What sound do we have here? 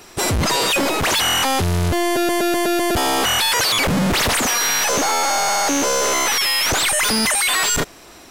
Glitch sound fx.